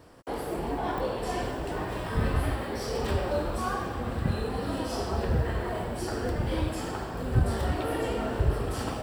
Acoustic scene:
crowded indoor